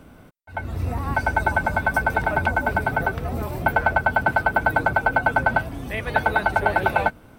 Tapping sign at crosswalk in NYC.
Stop, Tapping, Crosswalk